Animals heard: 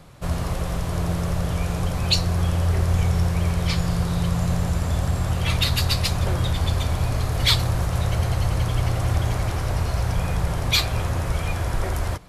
Red-winged Blackbird